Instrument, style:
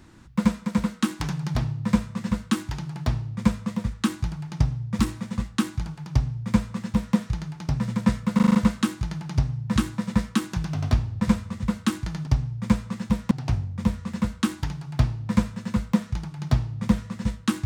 drum kit, latin